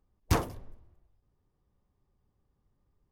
sons cotxe capot 2011-10-19
car, field-recording, sound